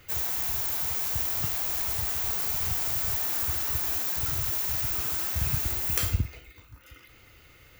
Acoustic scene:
restroom